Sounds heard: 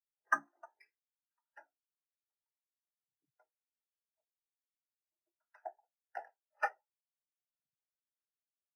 door open close, footsteps